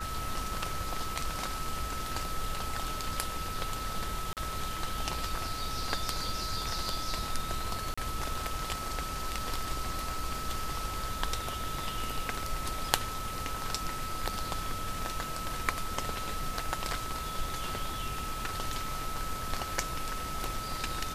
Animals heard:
Eastern Wood pewee, Ovenbird, Veery